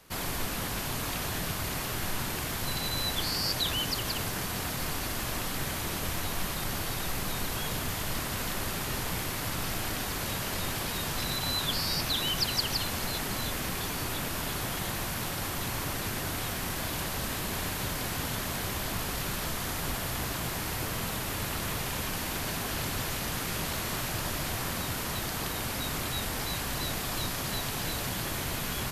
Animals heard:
American Pipit, White-crowned Sparrow, unidentified bird